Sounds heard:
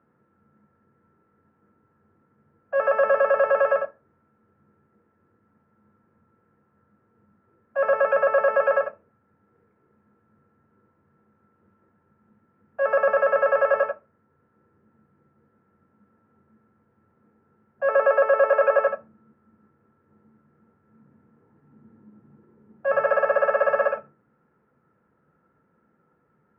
phone ringing